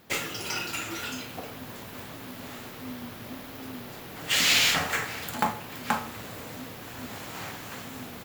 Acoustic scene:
restroom